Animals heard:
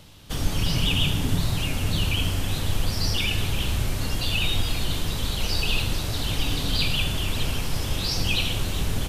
Hermit Thrush, Ovenbird, Red-eyed Vireo